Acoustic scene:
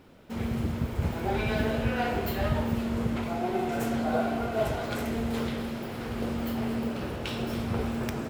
subway station